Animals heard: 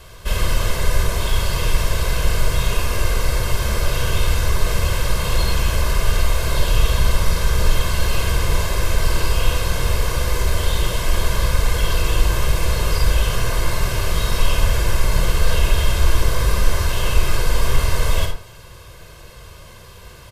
Red-eyed Vireo